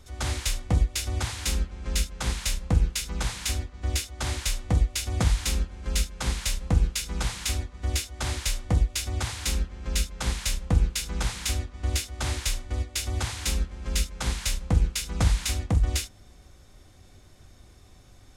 90´s minor chord house tecno loop pattern
Made in FL 11, used Proteus VX with a 909 kit. Simple chord progression, very 90s, Chicago.
loop, chord, techno, house, pattern, minor